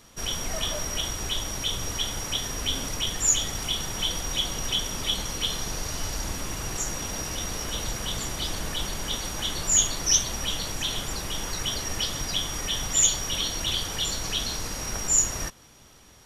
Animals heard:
Gray Apalis